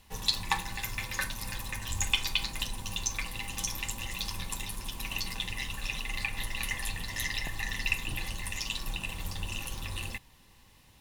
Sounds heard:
bathtub (filling or washing), domestic sounds and home sounds